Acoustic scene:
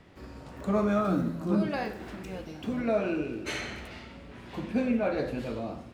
restaurant